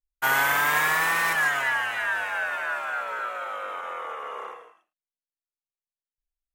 Selfmade record sounds @ Home and edit with WaveLab6